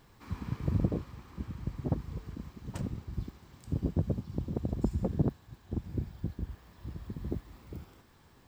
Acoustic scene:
street